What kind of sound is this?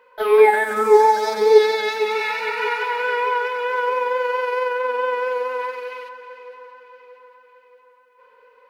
A mixture of a vocal cry and an oriental sounding string chord. Part of my Atmospheres and Soundscapes pack which consists of sounds, often cinematic in feel, designed for use in music projects or as backgrounds intros and soundscapes for film and games.
rhythmic, ambience, strings, electro, music, processed, atmosphere, oriental, synth